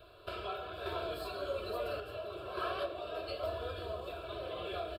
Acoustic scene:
crowded indoor